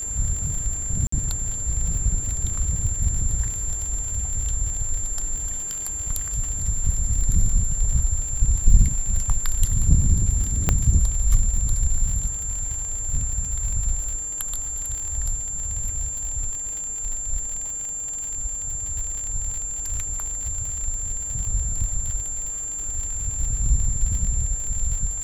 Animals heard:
Tufted Titmouse